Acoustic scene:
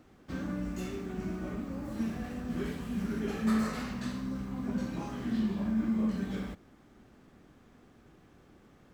restaurant